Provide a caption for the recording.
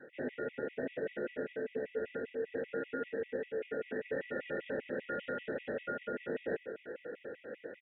AMB INT CONSTRUCTION FROM APARTMENT POV LOOP
Looping ambiance of Trucks and machinery building an apartment, early state, from inside another (finished) apartment by it. Recorded at approx. 5 meters from the window in front of the area with a Tascam Dr-40.
construction, engine, engines, inside, interior, machinery, truck, trucks